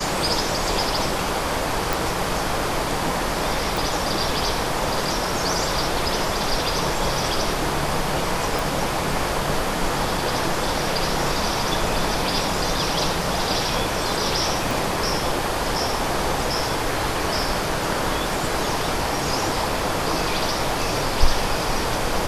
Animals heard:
Cabanis's Wren